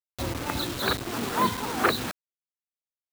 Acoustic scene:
residential area